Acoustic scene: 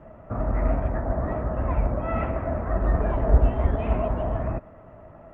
park